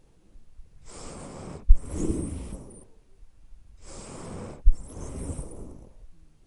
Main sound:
snoring